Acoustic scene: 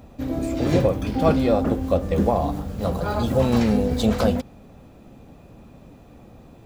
restaurant